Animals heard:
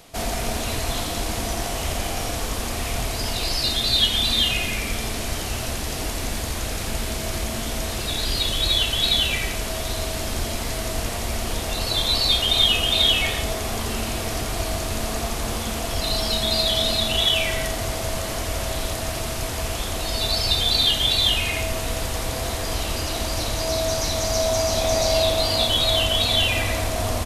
Ovenbird, Veery